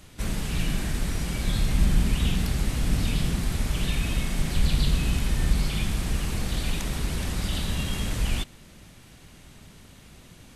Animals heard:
Red-eyed Vireo, Wood Thrush